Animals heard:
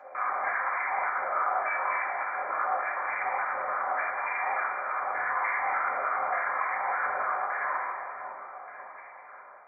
American Robin, Gray Catbird